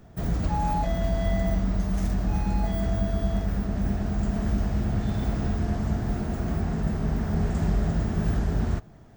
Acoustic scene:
bus